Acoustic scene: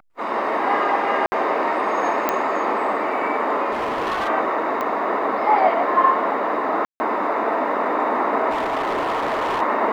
street